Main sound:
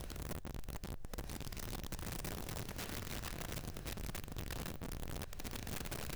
mosquito